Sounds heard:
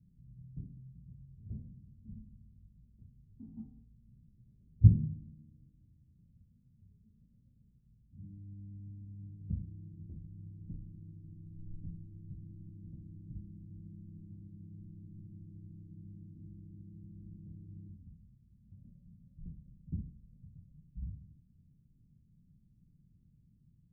cutlery dishes, footsteps, microwave